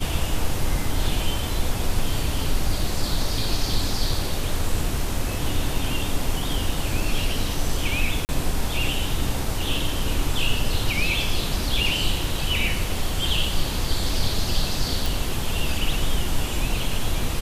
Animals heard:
Hermit Thrush, Ovenbird, Red-eyed Vireo, Scarlet Tanager